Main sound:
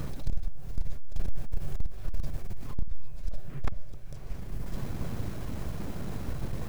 mosquito